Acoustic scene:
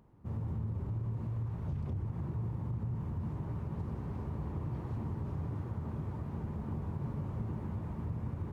car